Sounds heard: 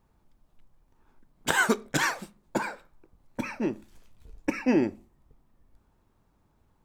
cough, respiratory sounds